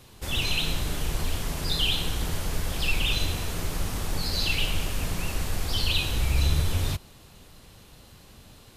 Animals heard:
Red-eyed Vireo, Scarlet Tanager